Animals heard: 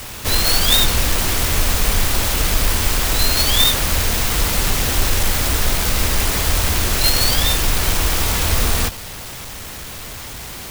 Hawaii Amakihi